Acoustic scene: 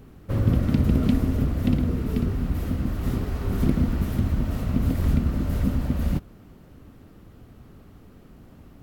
bus